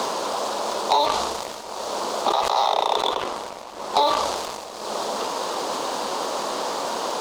A squeeky old, thrift-store office chair. Comfy, but loud. Recorded on a Sony IC voice recorder and filtered for hissing. Two louder, groaning squeeks or squeels.
chair, effect, groan, groaning, lofi, squeek, squeeky, squeel